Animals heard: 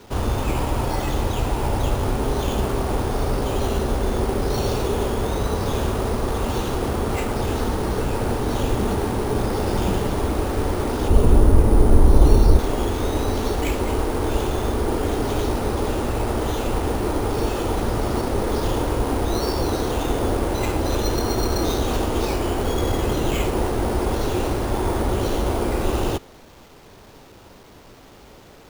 Eastern Wood-Pewee, Red-eyed Vireo, Song Sparrow, unidentified bird